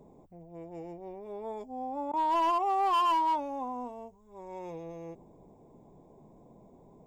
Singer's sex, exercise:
male, scales